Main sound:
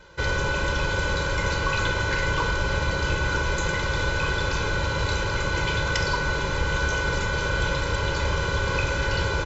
pump